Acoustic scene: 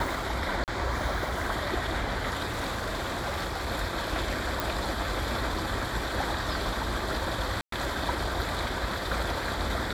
park